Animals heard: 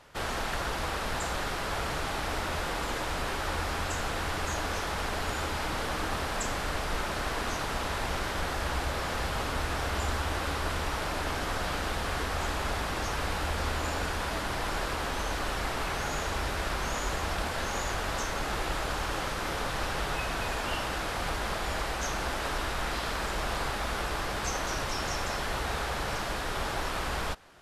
Buff-throated Saltator, Rufous-capped Warbler